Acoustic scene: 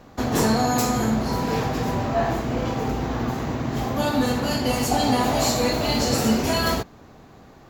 cafe